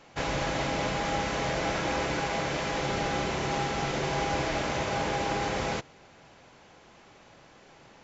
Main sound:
fan